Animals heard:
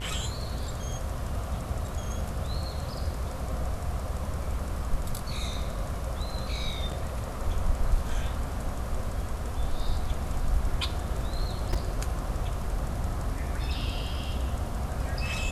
Common Grackle, Eastern Phoebe, Red-winged Blackbird, unidentified bird